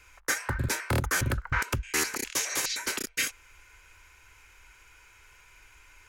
These are heavily processed beats inspired by a thread on the isratrance forum.